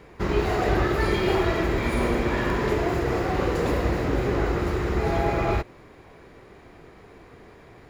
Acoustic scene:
subway station